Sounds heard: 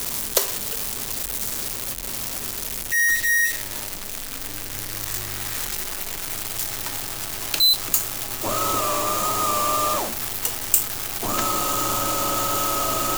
coffee machine, light switch, microwave